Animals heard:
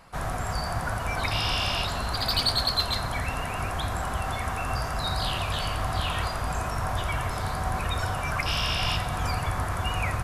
American Robin, Gray Catbird, Red-winged Blackbird